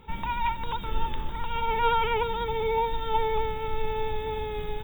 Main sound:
mosquito